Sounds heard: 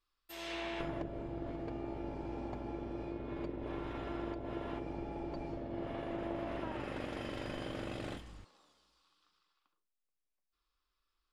hammer, sawing, tools